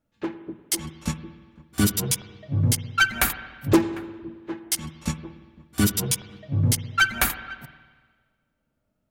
Massive Loop -31
Another weird experimental drumloop with a slight melodic touch created with Massive within Reaktor from Native Instruments. Mastered with several plugins within Wavelab.
loop, experimental